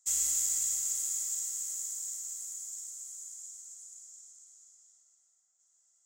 Recorded this rainstick I have, added a lot of processing in Adobe Audition.
percussion, rain, rainstick, reverb